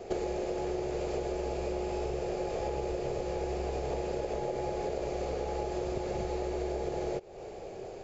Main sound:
fan